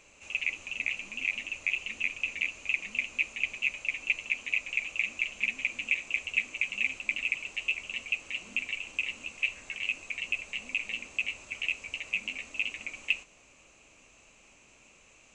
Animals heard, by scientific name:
Boana bischoffi, Leptodactylus latrans